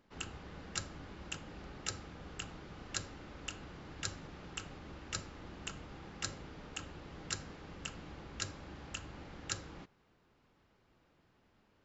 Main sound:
valve